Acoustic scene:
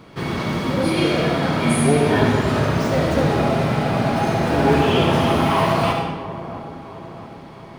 subway station